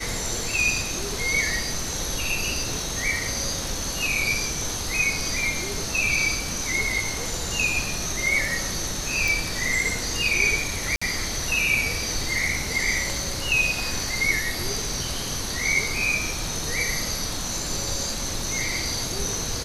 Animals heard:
Amazonian Motmot, Black-billed Thrush, Blue-gray Saltator, Undulated Tinamou